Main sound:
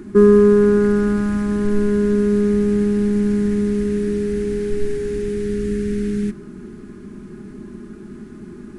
piano